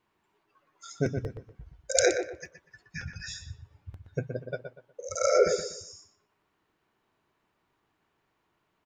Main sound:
laughter